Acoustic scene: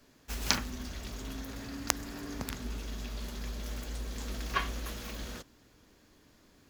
kitchen